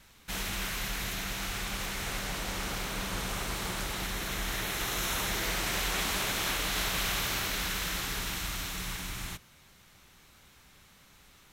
Waves sound
waves, coast, ocean, wave, sea, shore, seaside, beach